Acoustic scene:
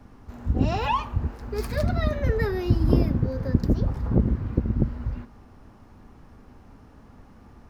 residential area